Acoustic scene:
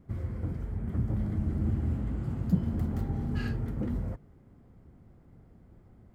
bus